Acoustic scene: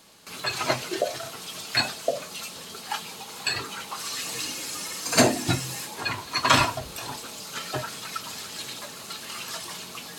kitchen